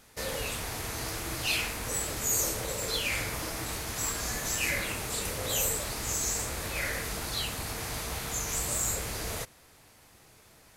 asian aviary01
Recorded at the San Diego Zoo. Inside an Asian rain forest aviary, with a waterfall and many different birds. Birds in this recording include several species of lorikeet, Green Imperial-pigeon, Collared Imperial-pigeon, Fawn-breasted Bowerbird, Song Sparrow, Spotted Laughingthrush and Micronesian Kingfisher.
asian, aviary, birds, dove, exotic, field-recording, kingfisher, pigeon, water